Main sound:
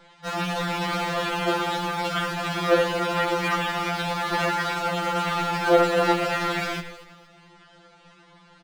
pump